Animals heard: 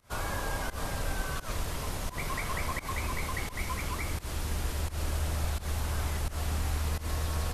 Slate-colored Boubou